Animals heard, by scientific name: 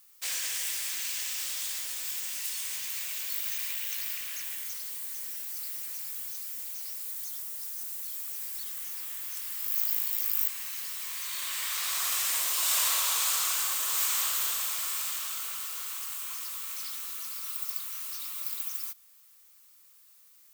Metaplastes ornatus